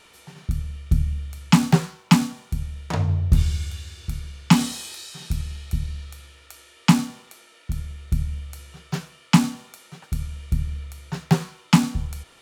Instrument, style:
drum kit, rock